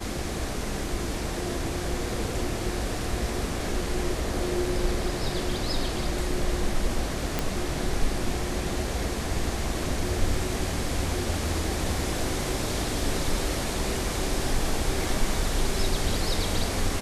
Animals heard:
Common Yellowthroat